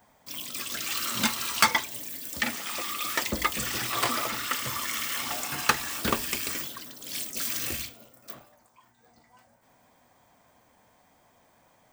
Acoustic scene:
kitchen